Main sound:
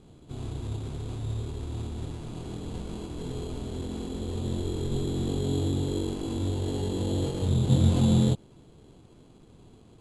motorcycle